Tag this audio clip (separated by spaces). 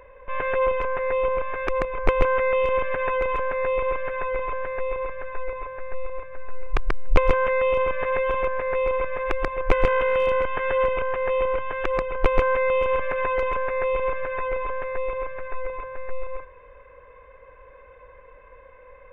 electronic fubar noise processed